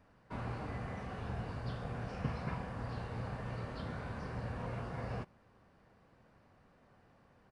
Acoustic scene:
residential area